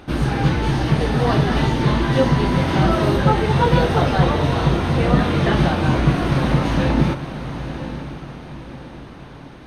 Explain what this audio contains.
Café coffee shop at Ewha university area. Music. People talking in Korean.
20120528